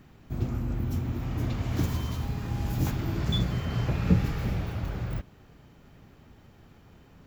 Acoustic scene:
bus